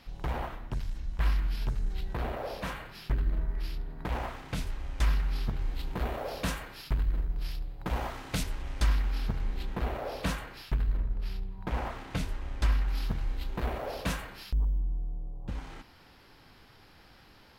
Dirty grinding beat loop
I've been working on a plugin for Unity to allow users to create short loops from arrangements of other loops. Seems to be working pretty well, pretty much like a low-tech version of Acid. Anyways, this was a little arrangement I made as a test, and I kinda like it so I thought I'd post it here for feedback and such.
126bpm, background, break, game, grind, industrial, loop, music, test